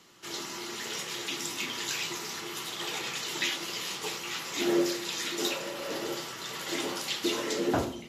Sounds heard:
running water